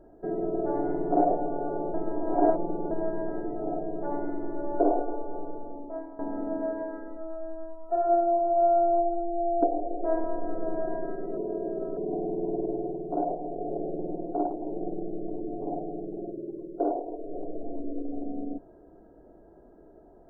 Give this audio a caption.
STM2 intro pianoknock
Faint piano middle tones of an over processed midi sequence.